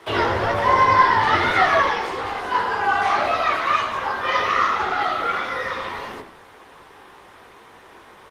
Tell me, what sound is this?
A Limassol school while break.
Kids playing, shouting, laughing
children, school, shouting